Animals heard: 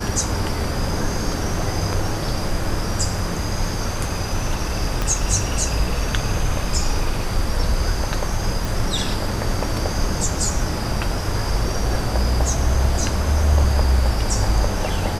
Rufous-capped Warbler